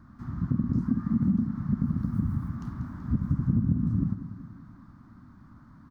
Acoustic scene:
residential area